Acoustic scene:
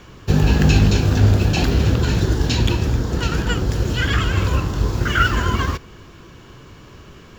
residential area